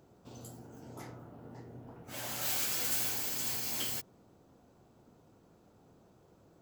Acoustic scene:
restroom